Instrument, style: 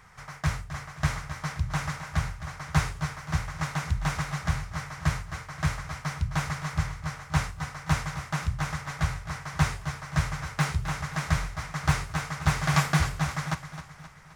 drum kit, rock